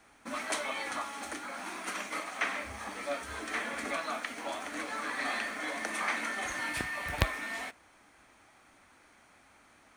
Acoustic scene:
cafe